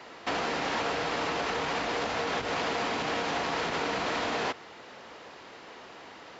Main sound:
fan